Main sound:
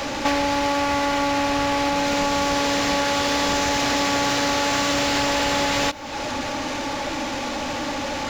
fan